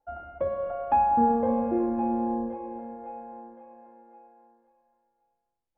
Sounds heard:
piano, keyboard (musical), musical instrument, music